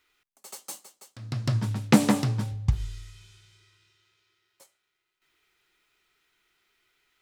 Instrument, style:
drum kit, jazz